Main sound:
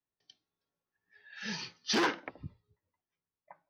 sneeze